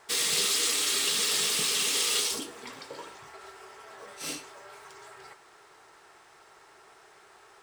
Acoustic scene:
restroom